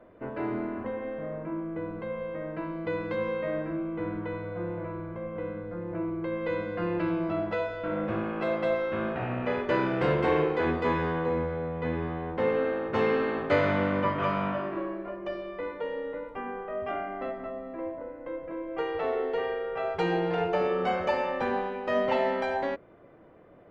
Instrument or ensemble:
solo piano